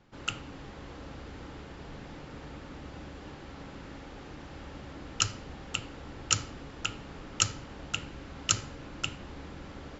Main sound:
valve